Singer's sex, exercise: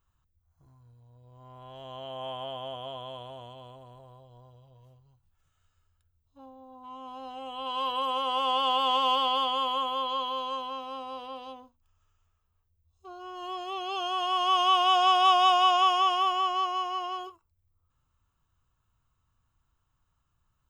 male, long tones